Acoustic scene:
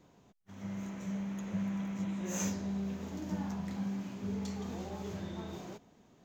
restaurant